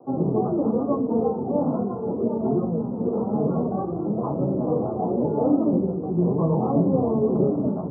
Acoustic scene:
crowded indoor